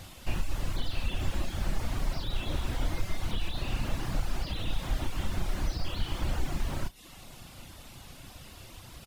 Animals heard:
Blackburnian Warbler, Hermit Thrush, Red-eyed Vireo